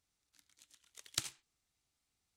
Recording of some sort of wood (probably cottonwood) being pulled apart. Has a lot of natural room reverberation, but at lower level. The stereo imaging seems unstable. Was originally recorded for smashing sound effects for a radio theater play. Cannot remember the mic used, perhaps SM-58, or a small diaphragm condenser; but it probably went through a Sytek pre into a Gadget Labs Wav824 interface.
clean, tear, wood